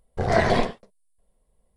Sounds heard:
growling, dog, domestic animals and pets, animal